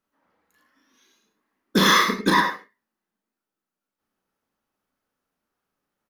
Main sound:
cough